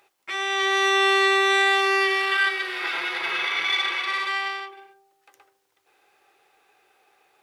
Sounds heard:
bowed string instrument, musical instrument, music